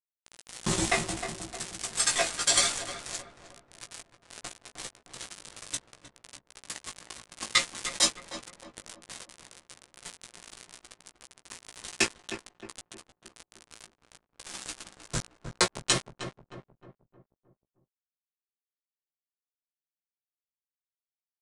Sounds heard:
cutlery dishes, running water